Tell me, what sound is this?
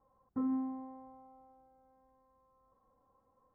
piano note regular C
c, note, piano, regular